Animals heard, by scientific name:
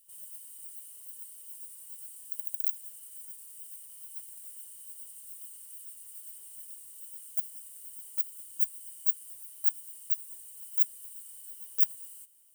Phaneroptera nana